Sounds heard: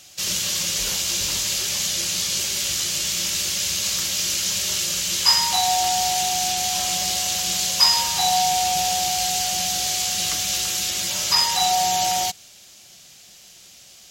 bell ringing, running water